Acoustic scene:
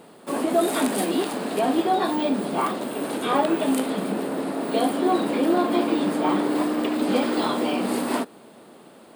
bus